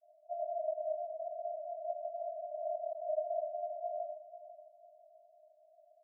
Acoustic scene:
crowded indoor